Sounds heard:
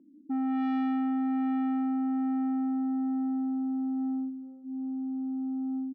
bass guitar, guitar, plucked string instrument, musical instrument, music